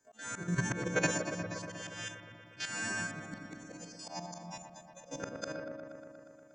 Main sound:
laughter